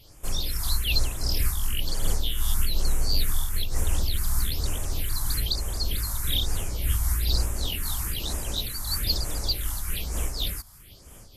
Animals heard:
Eurasian Skylark